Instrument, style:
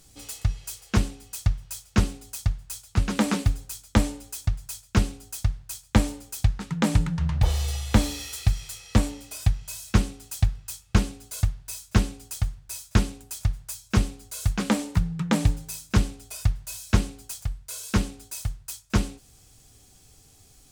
drum kit, dance